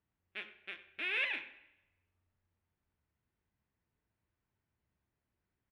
Two short and one high quacks. Produced by Terry Ewell with the "Wacky QuackersTM" given for "Ride the DucksTM."
fake, quack, duck